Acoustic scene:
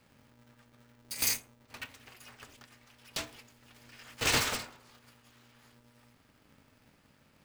kitchen